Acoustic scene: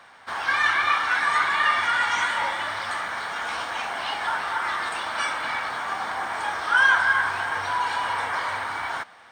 residential area